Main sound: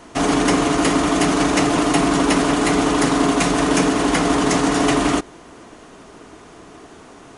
sewing machine